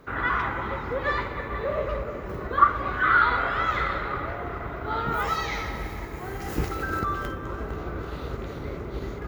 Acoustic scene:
residential area